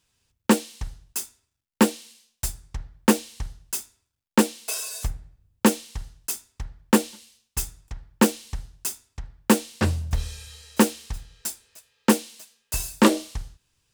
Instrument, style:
drum kit, rock